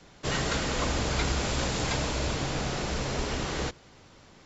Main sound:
fan